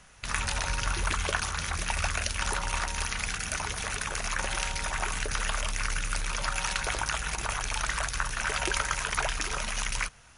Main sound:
bell